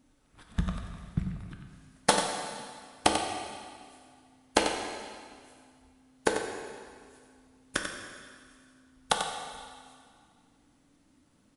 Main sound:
clapping